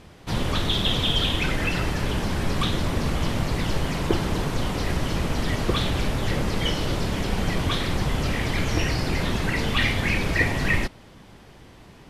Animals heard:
Yellow-whiskered Greenbul